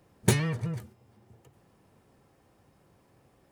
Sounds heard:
guitar, plucked string instrument, musical instrument, music